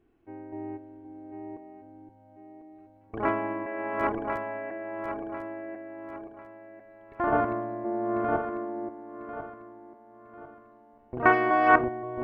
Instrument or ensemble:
electric guitar